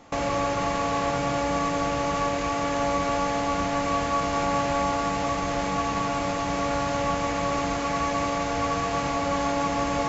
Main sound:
fan